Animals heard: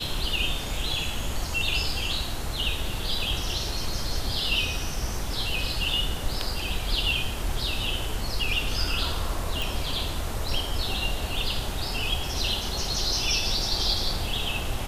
Nashville Warbler, Northern Parula, Red-eyed Vireo, Yellow-rumped Warbler